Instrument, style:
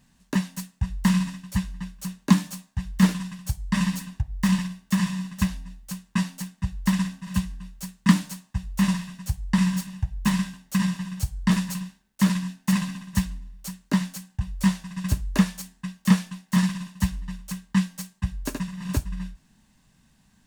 drum kit, neworleans